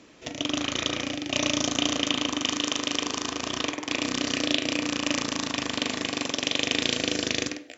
This is the sound of a car hunk.
foley, hunk, cartoony